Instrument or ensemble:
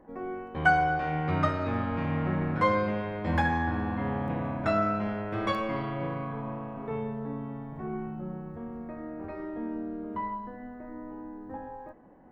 solo piano